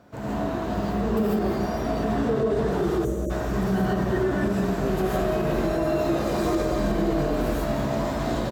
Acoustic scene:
street